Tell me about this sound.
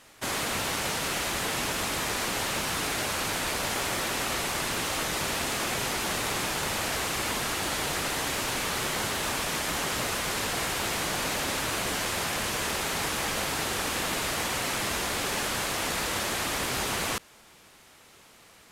White Noise recorded in the 1970's Poland coming from speakers of a black and white television after broadcast ended at midnight.
Television, White, 1970, TV, Static